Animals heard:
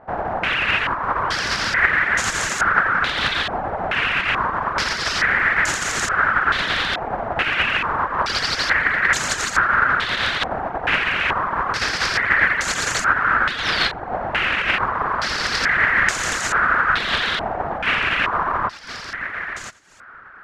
American Robin, Common Grackle, Red-winged Blackbird